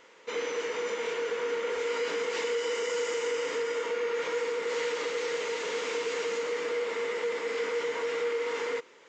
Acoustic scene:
subway